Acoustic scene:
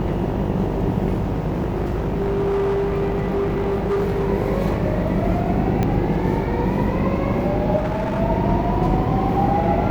subway